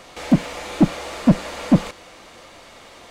throat kick
made this sound with my throat
dare-19, kick, throat